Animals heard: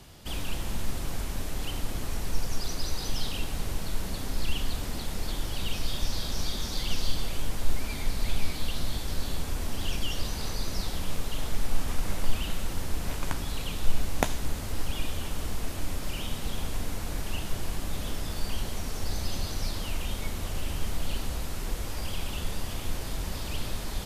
Blue Jay, Chestnut-sided Warbler, Ovenbird, Red-eyed Vireo